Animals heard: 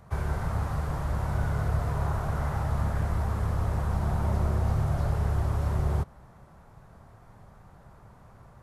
American Crow